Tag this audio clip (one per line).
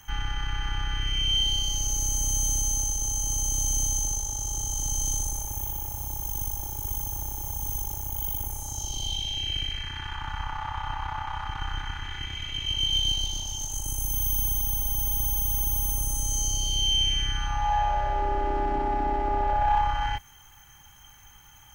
abstract
electro
granular
mutant
mecha
bad
ambience
noise
horror
criminal
cinematic
dark
creepy
future
drama
experiment
atmosphere
film
effect
ambient
monster
illbient
movie
lab
filter
fear
alien
bakground
pad
drone